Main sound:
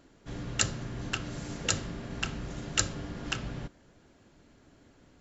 valve